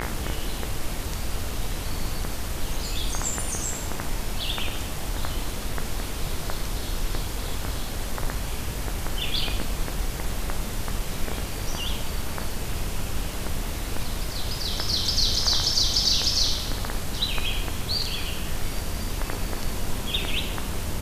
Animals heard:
Black-and-white Warbler, Black-throated Green Warbler, Ovenbird, Red-eyed Vireo